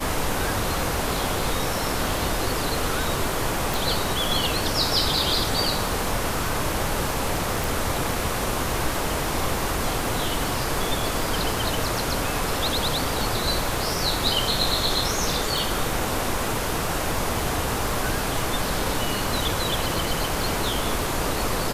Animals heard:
Fox Sparrow, Mountain Quail